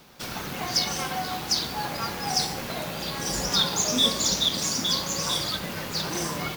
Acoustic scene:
park